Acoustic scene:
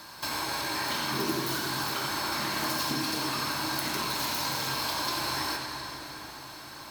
restroom